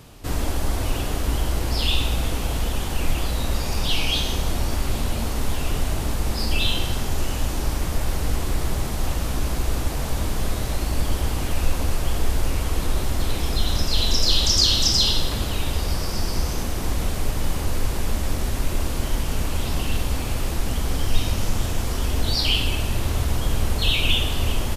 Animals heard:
Black-throated Blue Warbler, Eastern Wood pewee, Northern Parula, Ovenbird, Red-eyed Vireo, Scarlet Tanager